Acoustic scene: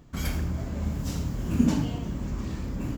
crowded indoor